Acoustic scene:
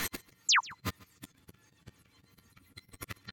car